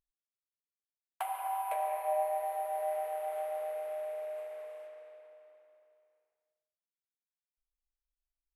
tannoy announcement jingle
This is a tannoy style "ping pong" jingle that often precedes an announcement
announcement, jingle